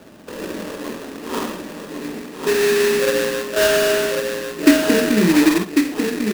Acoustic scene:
elevator